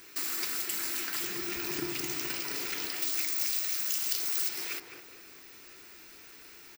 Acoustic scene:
restroom